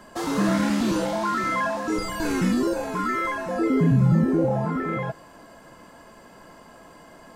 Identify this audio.
Don'tGoFX005
Radio interference-like synth sounds recorded from a MicroKorg. Slightly bubbly, rising and falling effect.
noise, radio, robot, static, synth